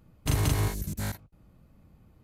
robotic transform 4
Robotic transforming sfx for motion, tranformation scenes in your logo video or movie.
sound, motion, sci-fi, glitch, space, abstract, transformer, droid, trailer, spaceship, futuristic, mechanical, construct, transformation, machine, robotic, android, sfx, cyber, wobble, grain, robot, granular